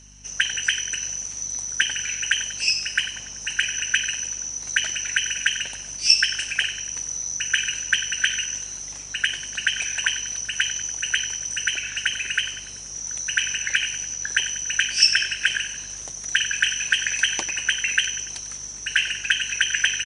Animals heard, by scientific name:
Dendropsophus minutus, Leptodactylus podicipinus